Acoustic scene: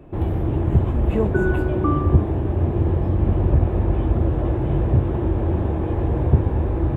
car